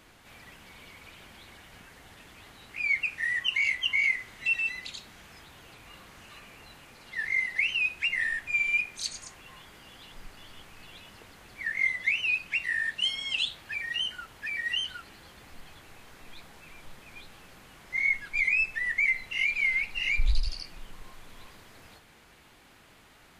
CW Thrush22May12
I've labelled this as a thrush, but I'm no ornithologist. I recorded it outside my house in Northumberland, England at 03:30am on 22nd May 2012, using an Olympus WS-560M digital recorder. You can hear a stream running faintly in the background and the odd pheasant call from across the valley.
Bird-song, Countryside, Dawn, Field-recording, Nature, Thrush